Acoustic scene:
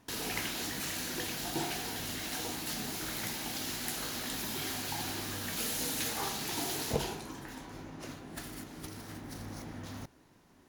restroom